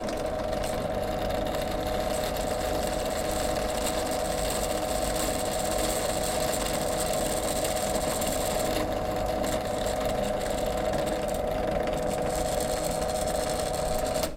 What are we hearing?
03-1 Drill Press
CZ, Czech, drill-press, Panska